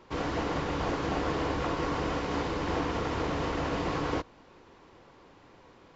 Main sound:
pump